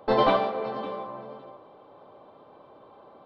click sfx6
This is a pack of effects for user-interaction such as selection or clicks. It has a sci-fi/electronic theme.
click, effects, feedback, fx, icon, interaction, response, select